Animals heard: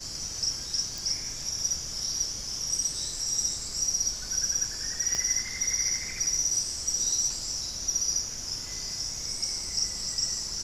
Black-faced Antthrush, Plumbeous Antbird, unidentified bird